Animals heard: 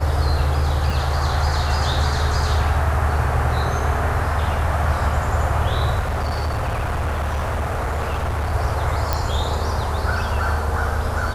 American Crow, Black-capped Chickadee, Common Yellowthroat, Eastern Towhee, Ovenbird, Red-eyed Vireo